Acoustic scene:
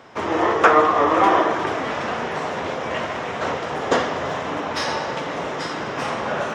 subway station